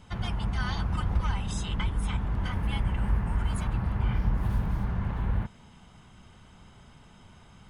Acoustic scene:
car